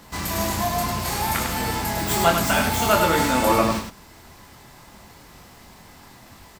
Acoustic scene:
restaurant